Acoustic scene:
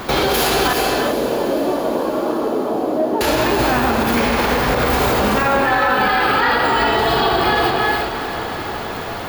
cafe